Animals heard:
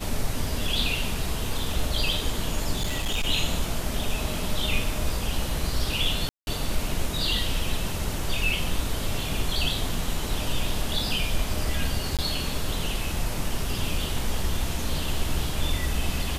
Black-and-white Warbler, Eastern Wood pewee, Red-eyed Vireo, Wood Thrush